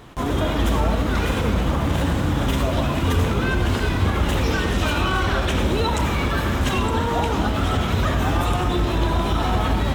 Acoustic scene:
park